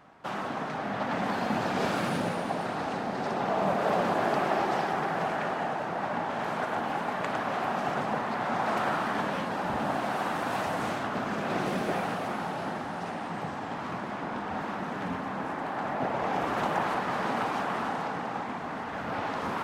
GGB 0416 Ambient Lamppost SE85 N
Ambient recording of traffic noise on the Golden Gate Bridge main span, east side pedestrian walkway near the south tower (by lamppost marked "85"). Wind was measured between 7 and 14 mph between SSW and NNW headings. Recorded August 20, 2020 using a Tascam DR-100 Mk3 recorder with Rode NTG4 wired mic, hand-held with shockmount and WS6 windscreen. Normalized after session. If I captured any evidence of the new wind noise on the bridge on this date, it is a ringing C#6 between 00:01:05 and 00:01:07 in this sample (I can only hear it on my reference phones, though I did hear it live); it's far more likely another sort of ringing or even a recording artifact IMO. I'll just need to try again with stronger NW winds...
bridge, DR-100-Mk3, field-recording, Golden-Gate-Bridge, mic, noise, NTG4, road-noise, Rode, San-Francisco, Tascam, traffic, traffic-noise, wikiGong, wind, WS6